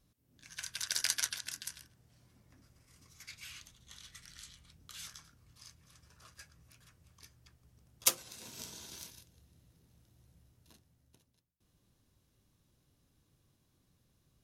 Fosfor prende
fuego, rastrillar